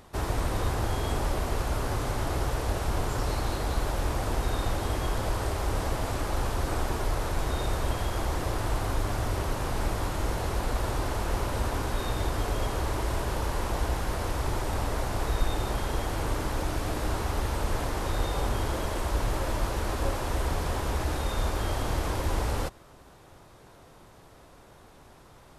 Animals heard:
Black-capped Chickadee